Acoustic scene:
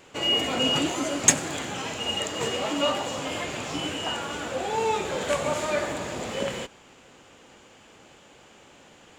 subway station